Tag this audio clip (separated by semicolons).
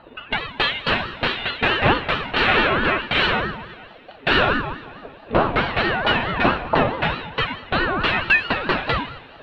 prepared-guitar; guitar; lo-fi